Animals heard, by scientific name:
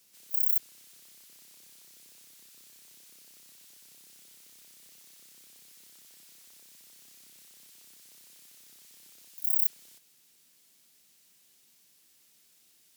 Rhacocleis buchichii